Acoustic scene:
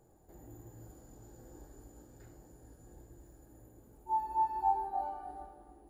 elevator